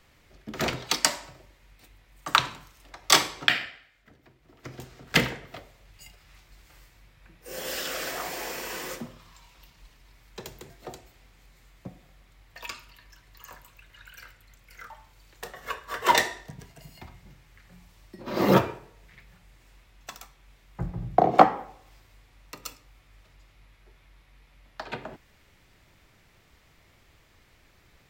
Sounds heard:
coffee machine, cutlery dishes, running water